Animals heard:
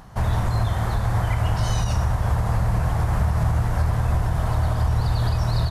Common Yellowthroat, Gray Catbird